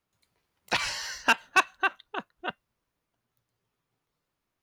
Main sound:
laughter